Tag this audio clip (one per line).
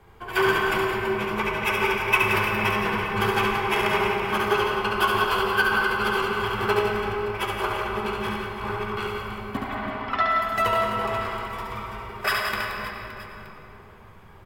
fx
guitar-scratch